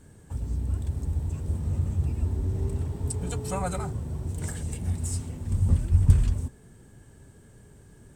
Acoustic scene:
car